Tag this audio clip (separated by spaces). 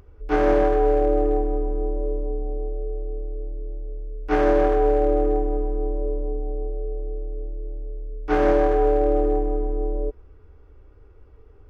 big-ben tollbell six-bell-strikes six-oclock